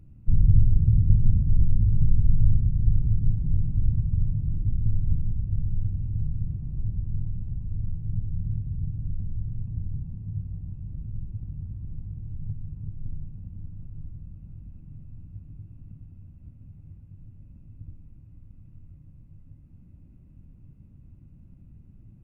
Kettle Boiling Contact Mic Recording 1 (Geofon)
Recording of a kettle boiling. Recorded with a LOM Geofon contact microphone into a Sony PCM-A10.
kitchen, ambience